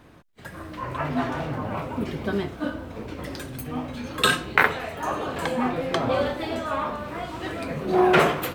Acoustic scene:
restaurant